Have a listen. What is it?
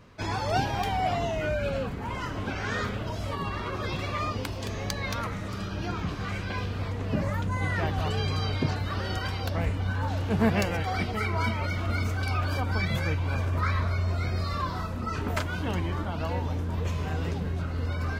Kids Playing In Park in Springtime
recorded in Toronto Canada